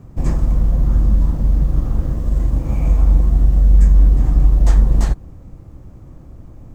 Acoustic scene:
elevator